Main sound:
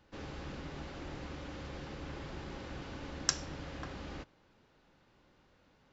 valve